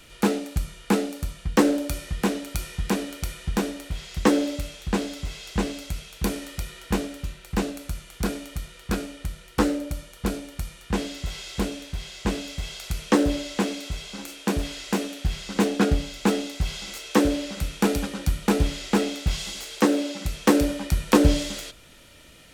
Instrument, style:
drum kit, rock